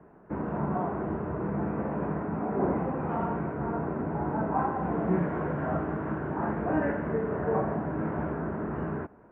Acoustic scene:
restaurant